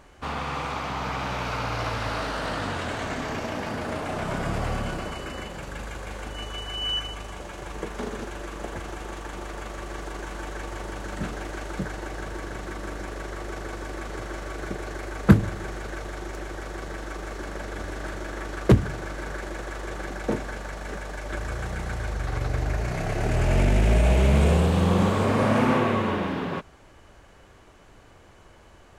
Mercedes Benz 200 D, taxi approaches, stops, passenger leaves, taxi leaves // Mercedes Benz 200 D taksi lähestyy, pysähtyy, matkustaja poistuu, taksi lähtee
Mercedes Benz 200 D, mersu. Lähestyy, pysähtyy, tyhjäkäyntiä, matkustaja jää kyydistä, auton ovet, auto lähtee ja etääntyy.
Paikka/Place: Suomi / Finland / Vihti
Aika/Date: 1985
auto, car, diesel, diesel-auto, field-recording, finnish-broadcasting-company, Mecedes-Benz, taksi, taxi